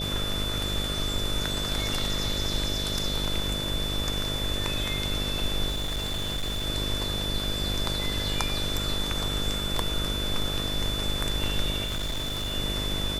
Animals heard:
American Crow, Blackburnian Warbler, Ovenbird, Wood Thrush